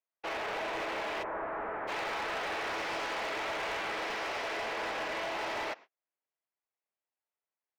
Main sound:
fan